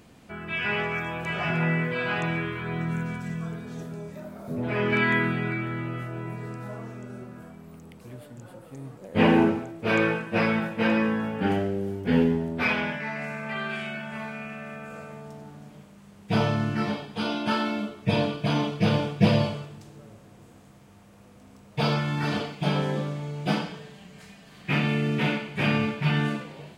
Electric Guitar Test inside Music Shop
Guitarist plays some test music sounds with Electric Guitar in the Hall of Music Shop
rehearsal, live-music, live-sound, probe, guitarist, music-hall, chords, live-guitar-sound, test, music-sounds, electric-guitar, testing, music-shop, music-stock